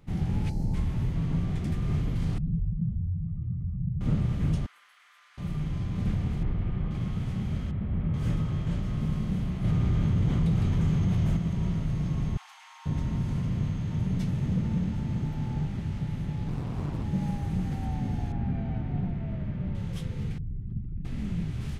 TRAM ride inside
Tramvaj Škoda 14T, Prague
inside, ride, tramway, transport